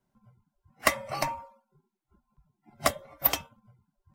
Bedroom Metal Lamp Swtich
A bedroom sound effect. Part of my '101 Sound FX Collection'